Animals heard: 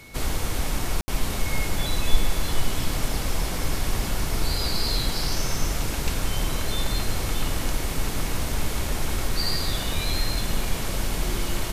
Black-throated Blue Warbler, Eastern Wood pewee, Hermit Thrush